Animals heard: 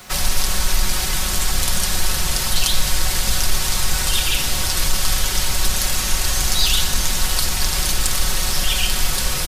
Red-eyed Vireo